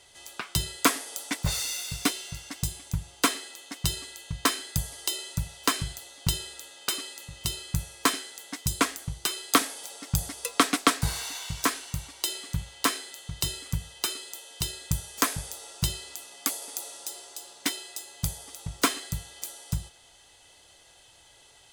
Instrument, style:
drum kit, funk